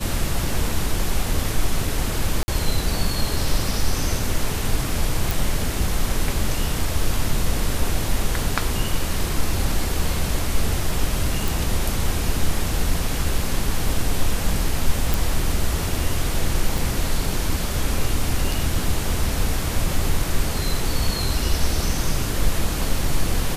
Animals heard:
Black-throated Blue Warbler